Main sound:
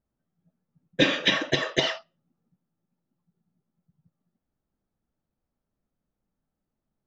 cough